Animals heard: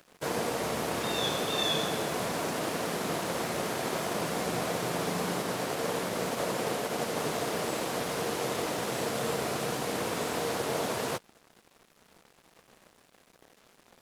Blue Jay